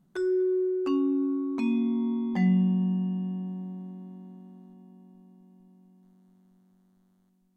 Decreasing intro for an announcement. Recorded with Yamaha PF-1000 and Zoom H5, edited with Audacity.